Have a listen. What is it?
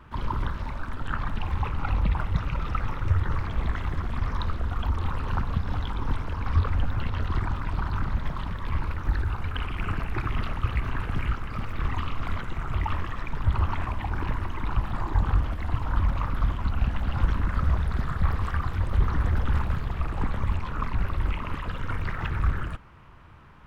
08 Stream, Dense Liquid, Trickling, Flowing, Underwater, Dive Deep 2 Freebie
ambience, deep, diver, ocean, pool, scuba, sea, underwater, water